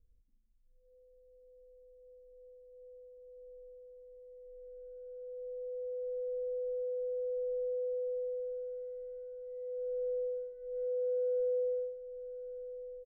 Clarinet - B4 - bad-dynamics-crescendo
Part of the Good-sounds dataset of monophonic instrumental sounds.
instrument::clarinet
note::B
octave::4
midi note::59
good-sounds-id::740
Intentionally played as an example of bad-dynamics-crescendo
clarinet, multisample, B4, neumann-U87, single-note, good-sounds